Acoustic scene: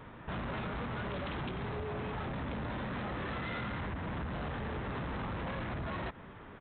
residential area